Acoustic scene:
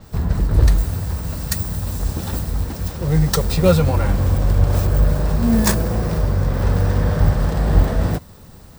car